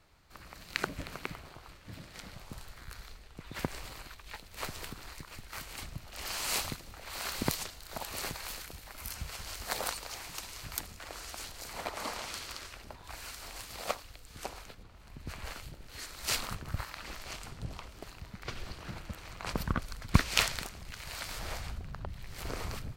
Walking through grass
A person walks through dry grass in the countryside. Recorded with a Rode NTG mic and Zoom H6 recorder.
countryside, walking, field-recording, tall, crushing, rural, grass, feet, dry-grass